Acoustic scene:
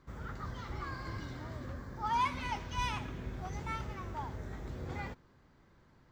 park